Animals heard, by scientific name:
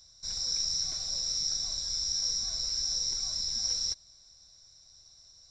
Physalaemus cuvieri